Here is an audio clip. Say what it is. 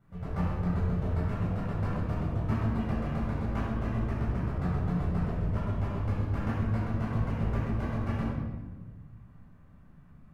Arp3LO
Created with a miniKorg for the Dutch Holly song Outlaw (Makin' the Scene)
arp, bass